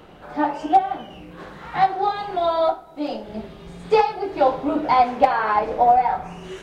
Haunted House Tour
A high quality stereo wave file recording of walking through a high end Haunted House with guests that REALLY scream! It was recorded using a Sony MD Recorder with a Sony ECM-MS907 Digital Microphone. This is a complete walkthough and is almost 10 min long! Girls have high pitched screams when jumped at. One of my favorite recordings!
fright, halloween, haunted, house, scary, scream, tour, walkthrough